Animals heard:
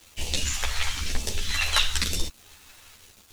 Hawaii Amakihi, Red-billed Leiothrix